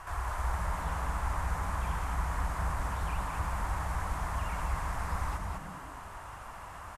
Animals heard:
Red-eyed Vireo